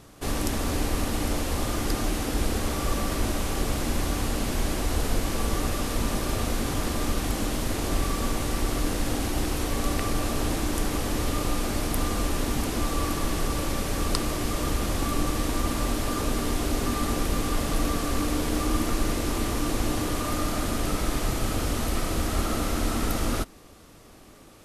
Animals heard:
Canada Goose